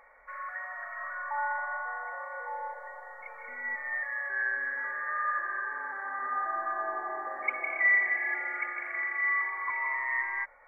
A dronesample which sound distorted, metallic and weird. This is from a Virus b synth.
ambient, distorted, drone, weird